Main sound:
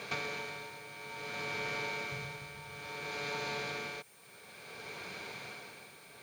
pump